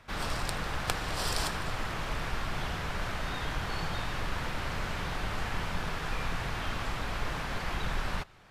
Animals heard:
Hermit Thrush